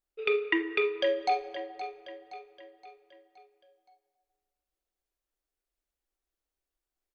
A simple jingle that can be used as an announcement sound for stations or airports, inside trains or busses. Made with MuseScore2.
airport, airports, announcement, bus, busses, jingle, public, railroad, railway, sound, station, stations, train, trains, transport, transportation